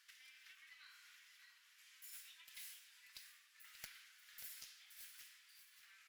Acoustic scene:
restaurant